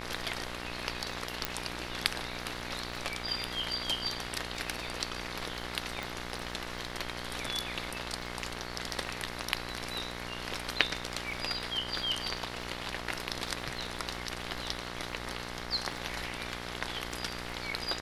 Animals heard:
Apapane